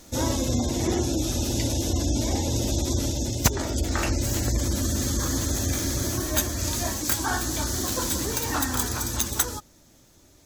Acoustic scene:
restaurant